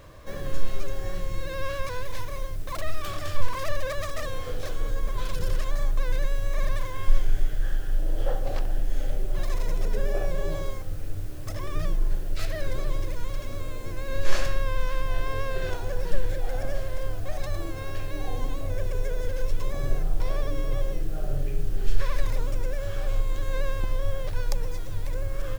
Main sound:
mosquito